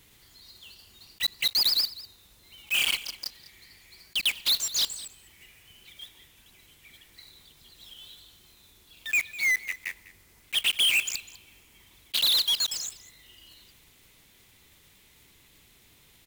Laulurastaan kirkasta laulua varhain aamulla.
Paikka/Place: Suomi / Finland / Liljendal
Aika/Date: 29.04.1973